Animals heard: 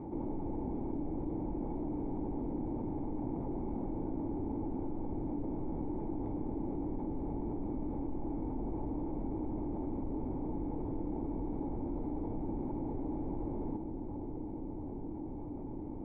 Black-throated Green Warbler, Winter Wren